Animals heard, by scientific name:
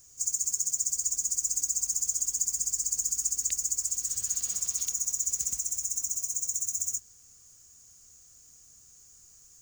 Tettigonia viridissima